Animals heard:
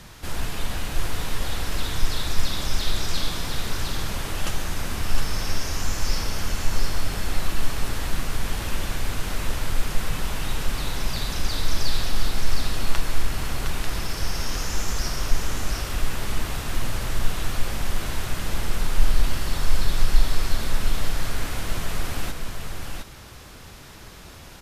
Dark-eyed Junco, Northern Parula, Ovenbird